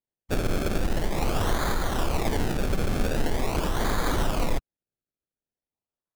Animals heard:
Hawaii Amakihi